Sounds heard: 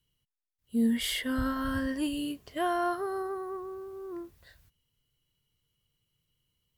female singing, human voice, singing